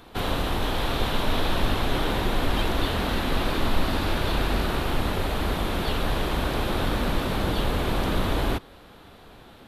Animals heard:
Hawaii Amakihi